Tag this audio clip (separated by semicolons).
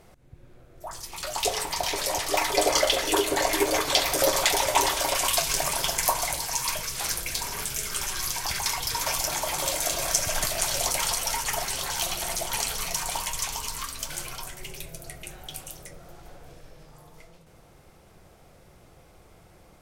poo; pee; campus-upf; UPF-CS13; drop; clean; bathroom; urine